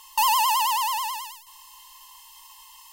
Magic Spell 02
A spell has been cast!
This sound can for example be used in role-playing games, for example when the player plays as Necromancer and casts a spell upon an enemy - you name it!
If you enjoyed the sound, please STAR, COMMENT, SPREAD THE WORD!🗣 It really helps!
angel, bright, dark, fantasy, game, mage, magic, necromancer, rpg, shaman, sorcerer, spell, wizard